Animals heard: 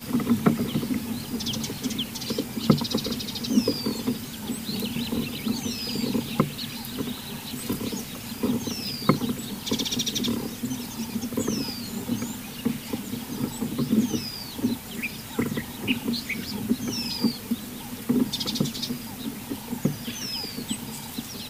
Mariqua Sunbird, Rufous Chatterer